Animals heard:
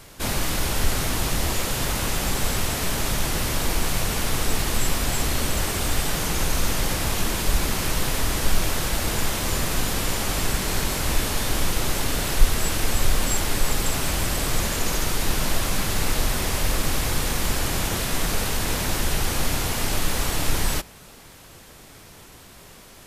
Golden-crowned Kinglet